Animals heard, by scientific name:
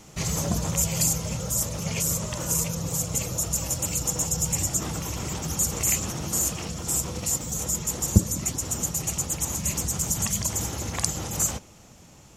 Tettigettalna mariae